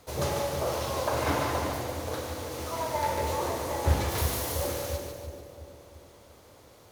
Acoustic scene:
restroom